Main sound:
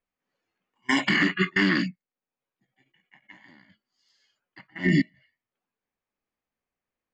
throat clearing